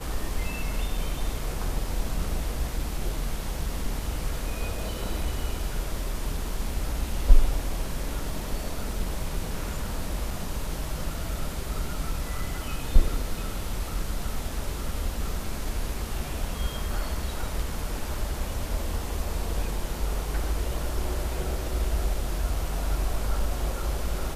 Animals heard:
American Crow, Hermit Thrush